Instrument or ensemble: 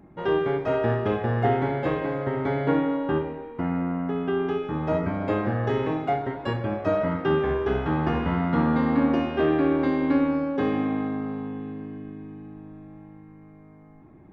solo piano